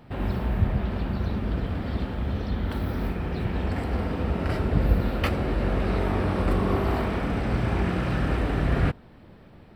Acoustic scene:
residential area